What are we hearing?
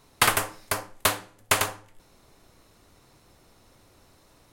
Queneau Scotch 04
dévidement d'une bande de scotch
effect, sfx, strange, sound-design, scotch, freaky, scrap